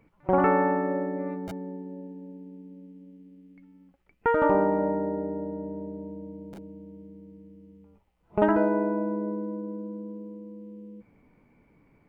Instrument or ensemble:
electric guitar